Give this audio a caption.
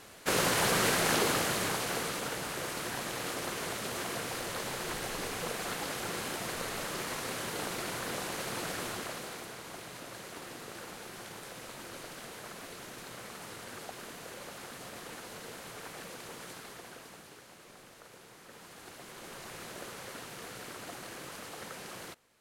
the sound of big stream in the mountains - front
field-recording, mountain-forest, river-waterfall, stream, water, woods